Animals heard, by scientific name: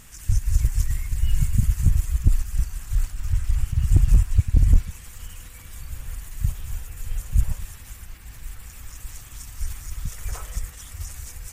Pseudochorthippus parallelus